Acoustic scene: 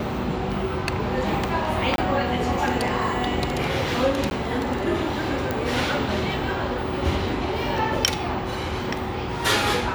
restaurant